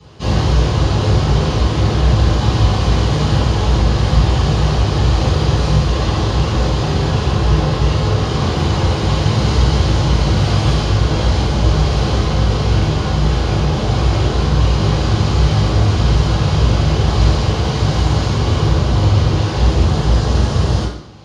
Water lapping the hull in monophonic glory on the Cape May-Lewes Ferry heading south recorded with DS-40 and edited in Wavosaur.